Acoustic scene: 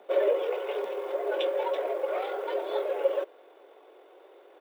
park